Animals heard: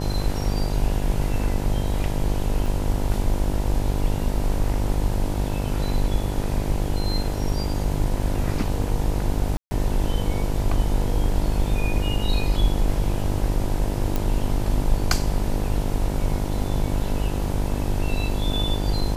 Hermit Thrush, Red-eyed Vireo